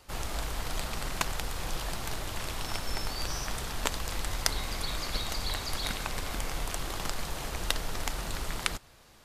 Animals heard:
Black-throated Green Warbler, Ovenbird